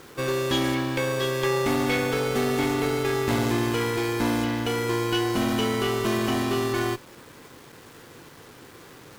BAS-21022014 - Game Loop 6
Game Loops 1
You may use these loops freely if
you think they're usefull.
I made them in Nanostudio with the Eden's synths
(Loops also are very easy to make in nanostudio (=Freeware!))
I edited the mixdown afterwards with oceanaudio,
;normalise effect for maximum DB.
If you want to use them for any production or whatever
23-02-2014